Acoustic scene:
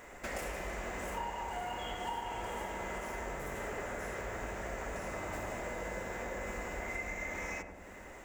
subway station